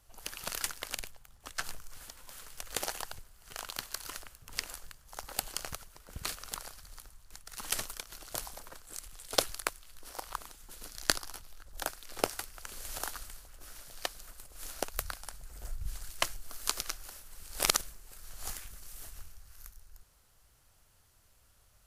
breaking branches
h4zoom recoded, stomping on very dry sticks in the wood
ambient, branches, fear